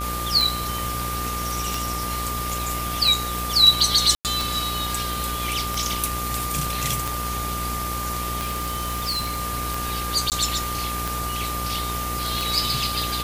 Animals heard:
Rattling Cisticola